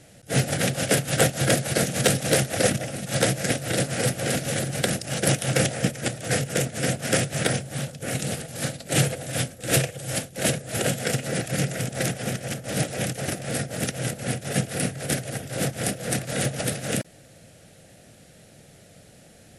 Box of Cheez-its